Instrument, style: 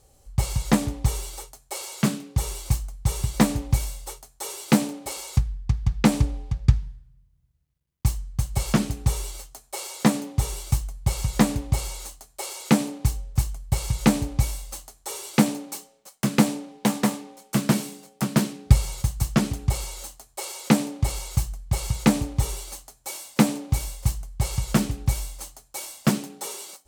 drum kit, hiphop